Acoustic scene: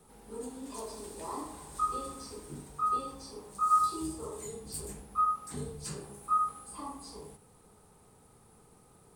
elevator